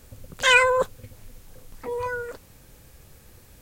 my cat meowing
meow, animal, meowing, kitty, pets, cat, cats, feline